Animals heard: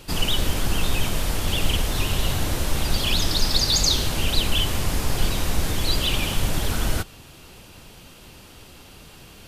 American Crow, Chestnut-sided Warbler, Red-eyed Vireo